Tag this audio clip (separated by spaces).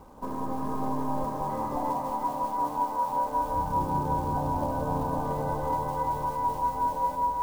ambience cinematic dark eerie sample